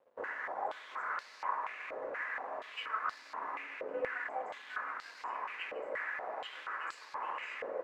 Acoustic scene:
subway